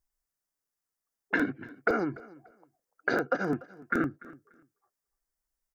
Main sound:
throat clearing